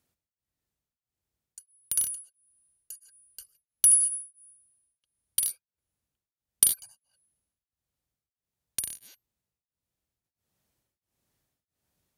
throwing knives - bounce
Bouncing two throwing knives off each other. It sounds kind of like those magnet toys that you throw up in the air and they make a warbling sound when they come together.